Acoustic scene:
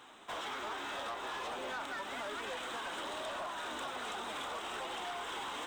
park